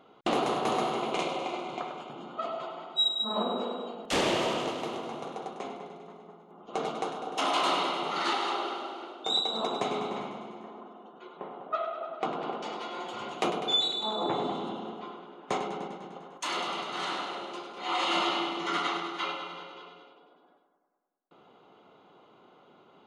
Element Earth
Stereo recording of a swinging, rusty gate. Recorded on an electret microphone.Has been processed with short stereo echoes